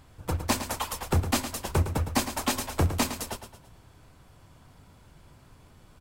Hardbass
Hardstyle
Loops
140 BPM
Loops, BPM